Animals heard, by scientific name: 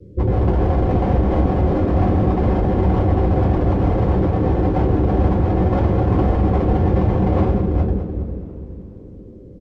Eumodicogryllus bordigalensis